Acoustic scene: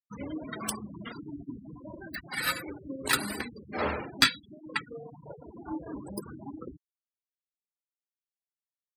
restaurant